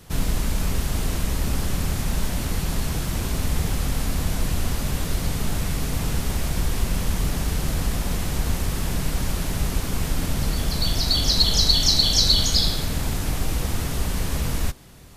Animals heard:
Black-throated Green Warbler, Ovenbird